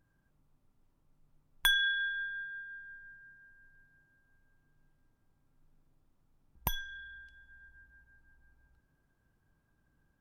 Glass ding 2
Just a glass ding. Sounds like litte bell.
Microphone AT-2020
ding, bell, ringing, glass, jing